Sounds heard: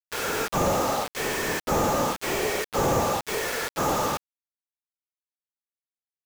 breathing, respiratory sounds